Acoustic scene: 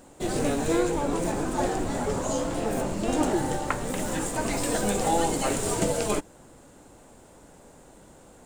crowded indoor